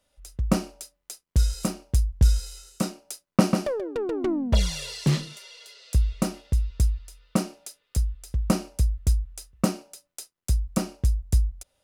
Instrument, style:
drum kit, rock